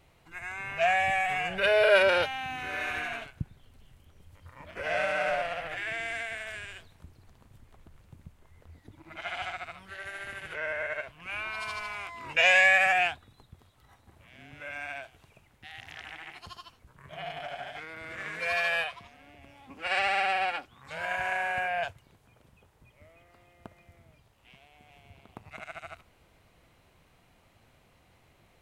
Every evening on our stay at this sheep farm, the sheep and their lambs would gather by the fence near to us. It was raining heavily and there was some wind. Recorded on a H4N Pro.